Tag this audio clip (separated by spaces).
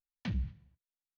kick hardstyle hard-trance